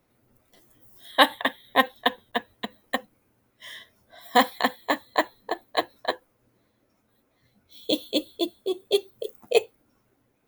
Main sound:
laughter